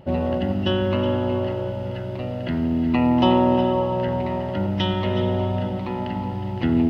chordal meanderings 2
a little guitar move in E
ambient, chordal, guitar